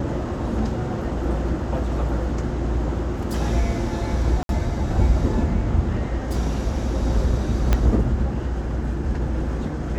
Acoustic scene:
subway